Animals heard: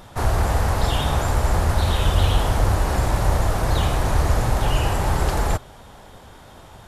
Black-capped Chickadee, Red-eyed Vireo